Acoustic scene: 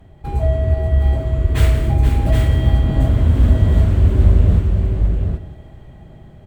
bus